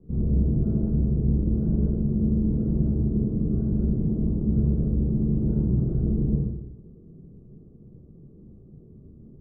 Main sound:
slide rail